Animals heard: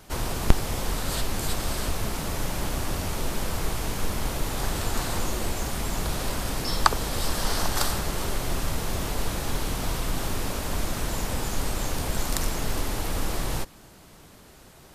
Blackburnian Warbler, Hairy Woodpecker